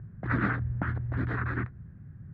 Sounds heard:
writing, domestic sounds and home sounds